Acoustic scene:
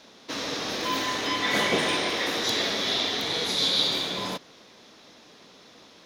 subway station